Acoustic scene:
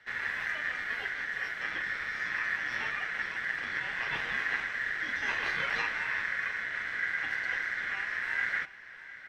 subway